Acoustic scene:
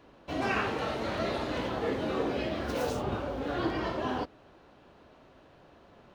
subway station